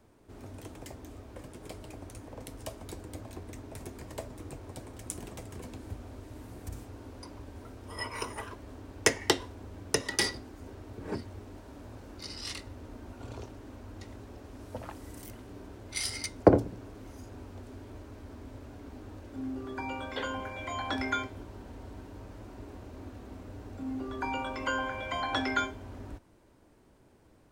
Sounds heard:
cutlery dishes, keyboard typing, phone ringing